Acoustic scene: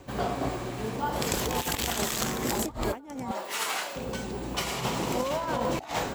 cafe